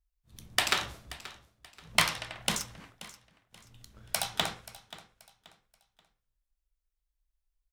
eyeglasses remove put down on desk table nice